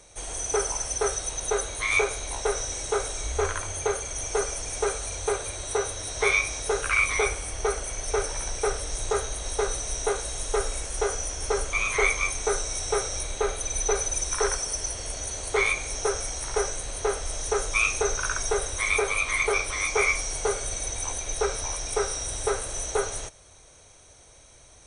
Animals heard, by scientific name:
Boana albomarginata, Boana faber, Phyllomedusa distincta